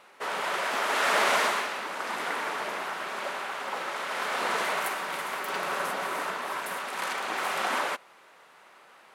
Recorded at Gandía`s beach, Valencia, Spain. Calm waves, and subtle sounds of people walking along the shore.